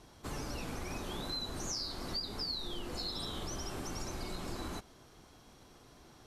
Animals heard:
Rufous-collared Sparrow